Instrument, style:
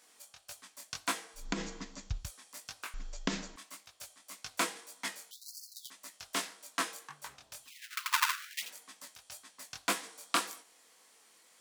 drum kit, rock